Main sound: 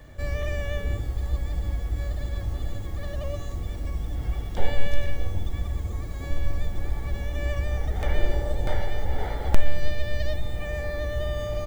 mosquito